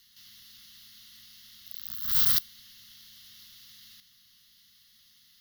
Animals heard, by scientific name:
Poecilimon artedentatus